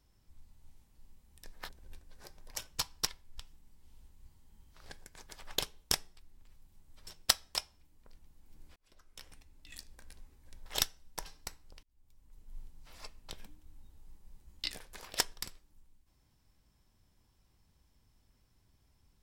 unscrewing and screwing the metal lid on an old glass cola bottle. Shaking the bottle with water inside as well.
aluminum, glass, screw, lid, unscrew, cap, water, shake, metal, bottle